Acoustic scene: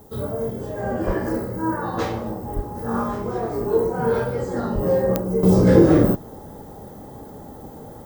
crowded indoor